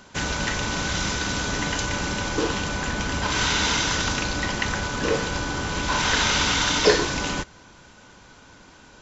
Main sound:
pump